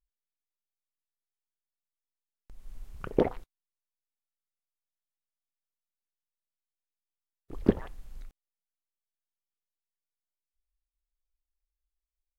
When you get a big gulp.